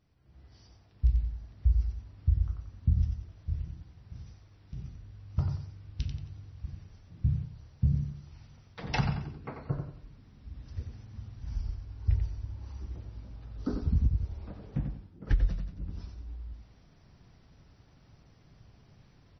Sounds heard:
door open close, footsteps